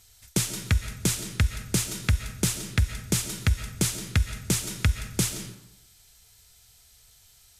RAW Drum Loop (174 BPM)
A drum loop created using Bitwig and third partie effects and processors. This loop can be used anywhere but would suit any Drum and Bass banger!
174, music, EDM, Drums, Drum-and-bass, DnB, Loop, BPM, electric-dance-music, electric, dance